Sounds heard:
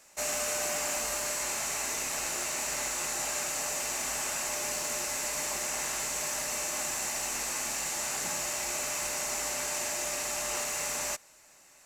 vacuum cleaner